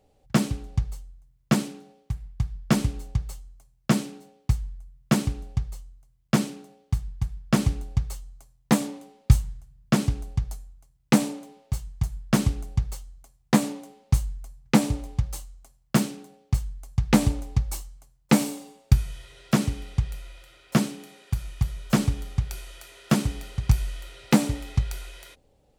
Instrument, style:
drum kit, funk